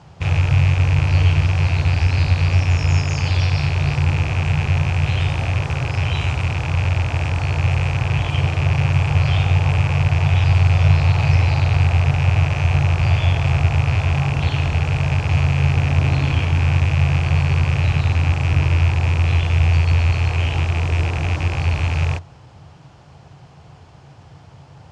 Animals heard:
Common Yellowthroat, Red-eyed Vireo, Yellow Warbler